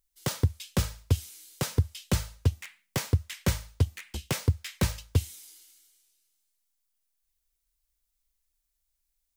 Chilly Billy 90BPM
A chilling drum loop perfect for modern zouk music. Made with FL Studio (90 BPM).